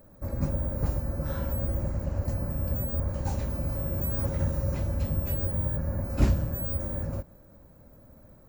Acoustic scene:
bus